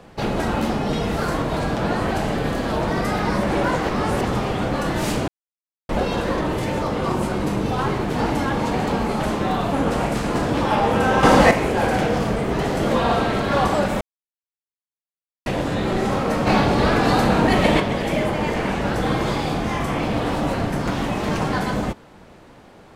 HK MTREnv
HongKong MTR platform
hongkong, subway